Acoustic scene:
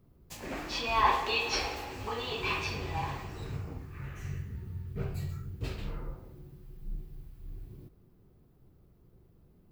elevator